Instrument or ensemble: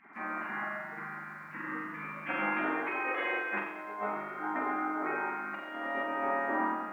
solo piano